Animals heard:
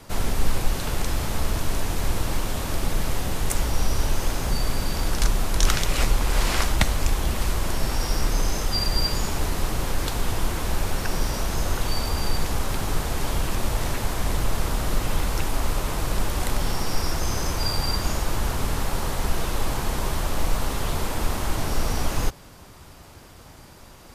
Black-throated Green Warbler